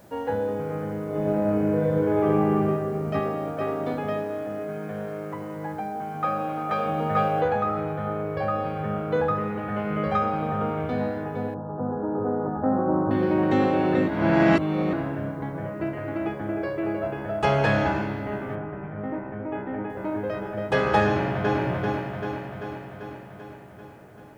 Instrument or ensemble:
solo piano